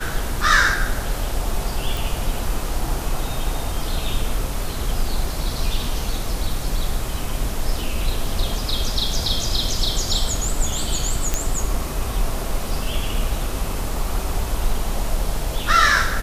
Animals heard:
American Crow, Black-and-white Warbler, Black-capped Chickadee, Ovenbird, Red-eyed Vireo